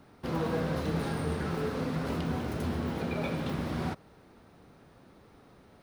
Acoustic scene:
subway station